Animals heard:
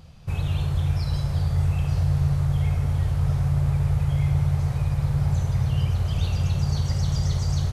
Gray Catbird, Ovenbird, Red-eyed Vireo